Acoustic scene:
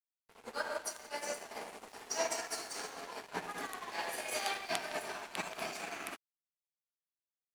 subway station